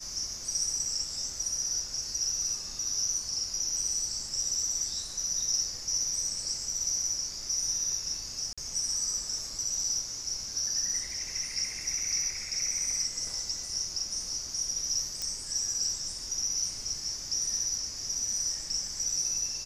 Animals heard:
Plumbeous Antbird, Screaming Piha, unidentified bird